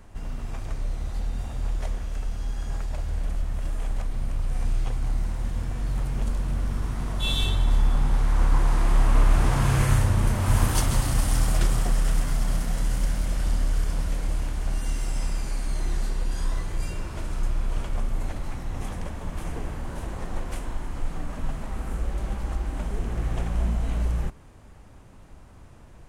Walking on street with construction + Entering commercial building (Sao Paulo)
Walking on street with some construction going on and entering a commercial building. Recorded with Tascam DR-03